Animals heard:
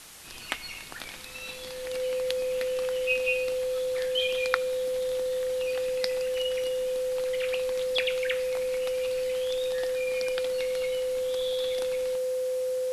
Iiwi, Omao